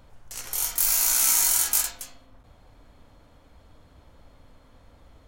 Recorded with a Sony PCM-D50.
Sliding a pencil across a radiator would sound like this.
texture, pencil, radiator, strike